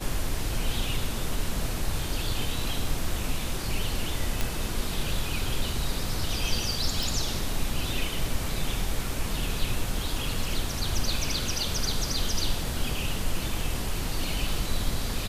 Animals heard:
Chestnut-sided Warbler, Eastern Wood pewee, Ovenbird, Red-eyed Vireo, Wood Thrush